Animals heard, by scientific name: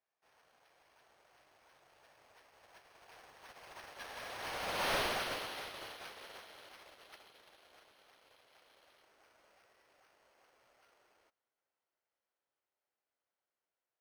Leptodactylus notoaktites